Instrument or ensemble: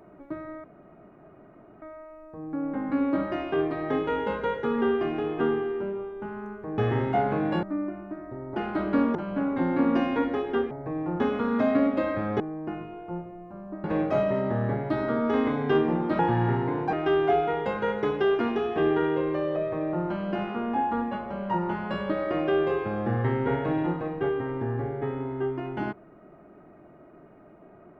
solo piano